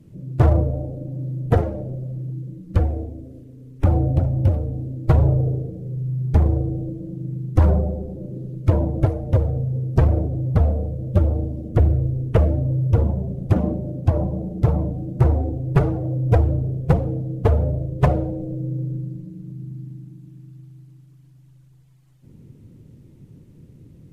circular hand drum half volume slowed
When I came to the strange decision to try recording my poems as songs I looked for ambience around the house. This is a Native American hand held drum of octagonal shape
deep-sound, drum, percussion